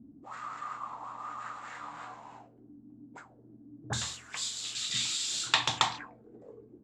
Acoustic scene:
restroom